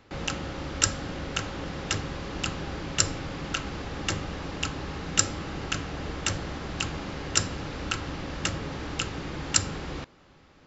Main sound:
valve